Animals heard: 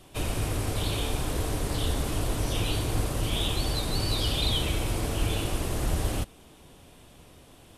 Red-eyed Vireo, Veery